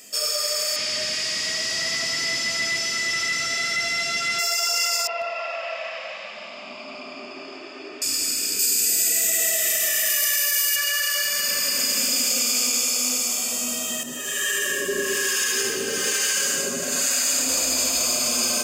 Horror voices screaming and whispering
One voice screaming and two voices whispering in a spooky sound for use in horror scenes
scary, macabre, voices, horror-sound, spooky, suspense, terrifying, freaky, terror, horror, creepy